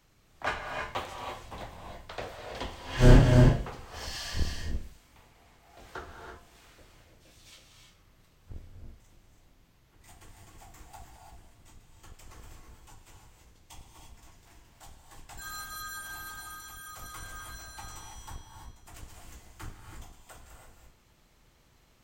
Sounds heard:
footsteps, keyboard typing, phone ringing